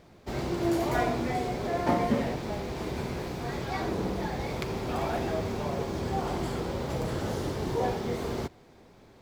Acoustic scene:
restaurant